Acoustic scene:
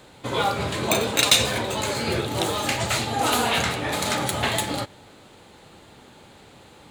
restaurant